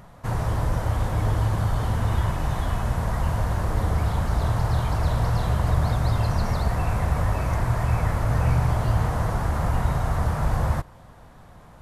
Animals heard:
Northern Cardinal, Ovenbird, Yellow Warbler